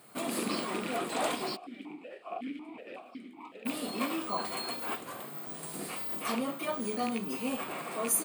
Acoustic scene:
bus